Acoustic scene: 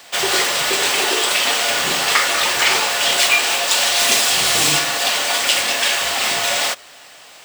restroom